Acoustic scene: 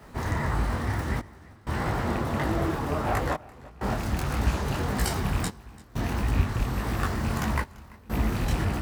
street